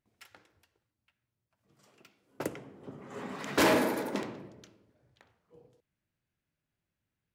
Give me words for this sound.
Projector screen retracted
Retracting a pull-down projector screen
projector, pull-down, screen